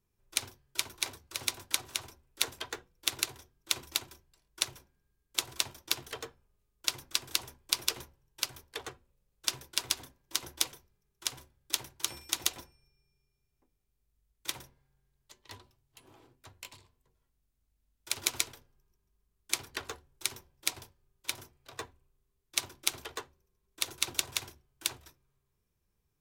Kirjoituskone, vanha, mekaaninen / An old manual typewriter, 1970s, typing, bell at the end of the line, typewriter carriage return by hand, manual paper roll (Triumph Matura 300)
Kirjoituskone Triumph Matura 300 1970-luvulta. Paperi rullataan koneeseen, kirjoitusta. Kello, pling, ilmoittaa rivinvaihdosta, vaihto käsin. Lopussa paperi rullataan pois koneesta.
Paikka/Place: Suomi / Finland / Helsinki
Aika/Date: 19.06.2000